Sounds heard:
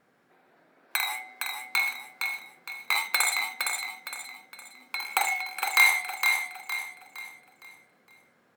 glass